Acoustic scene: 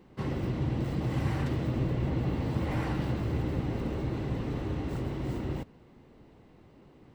car